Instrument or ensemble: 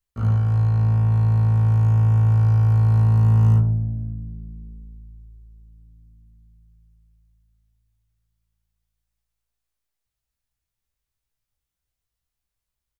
contrabass